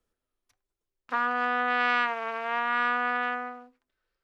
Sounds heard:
trumpet, brass instrument, musical instrument, music